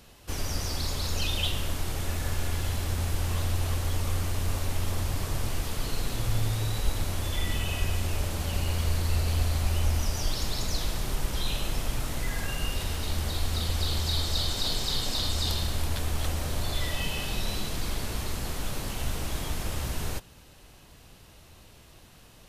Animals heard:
Chestnut-sided Warbler, Eastern Wood pewee, Ovenbird, Pine Warbler, Red-eyed Vireo, Wood Thrush